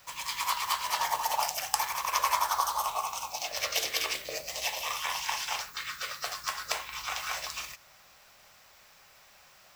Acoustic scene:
restroom